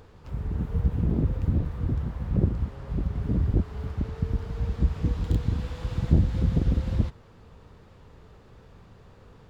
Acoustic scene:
residential area